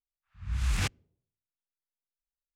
woosh fx 3
woosh sfx sound, usefull for video transition. from several sample that i processed in ableton live.
sfx, fx, white, effect, video, transition, woush, woosh, sound, noise, reverse